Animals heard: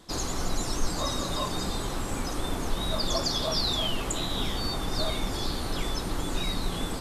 Rufous-collared Sparrow